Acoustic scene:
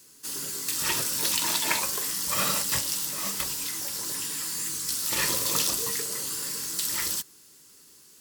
restroom